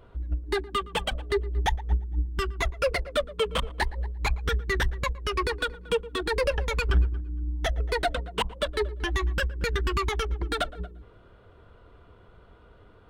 Recorded with a guitar cable, a zoom bass processor and various surfaces and magnetic fields in my apartment. 1/4 cable plug dancing on a mic stand boom..